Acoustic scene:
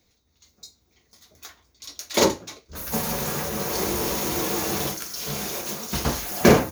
kitchen